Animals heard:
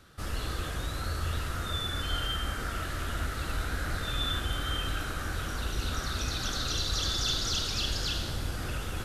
American Crow, Black-capped Chickadee, Ovenbird, Red-eyed Vireo